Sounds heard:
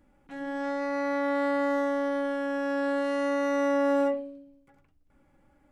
bowed string instrument, musical instrument, music